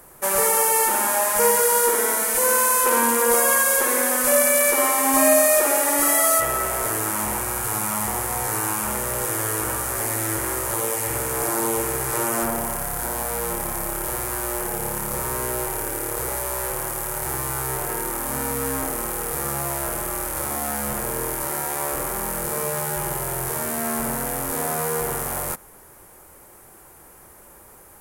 VCS3 Sound 7
Sounds made with the legendary VCS3 synthesizer in the Lindblad Studio at Gothenborg Academy of Music and Drama, 2011.11.06.
The sound has a 1960s science fiction character.